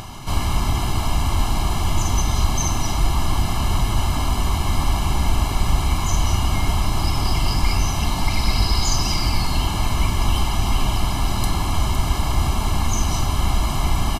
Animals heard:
Black-headed Grosbeak, Chestnut-backed Chickadee, Hermit Warbler, Orange-crowned Warbler